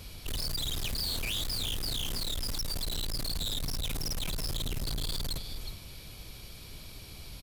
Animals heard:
Eurasian Skylark